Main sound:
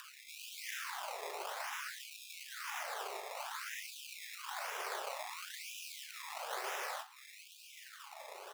fan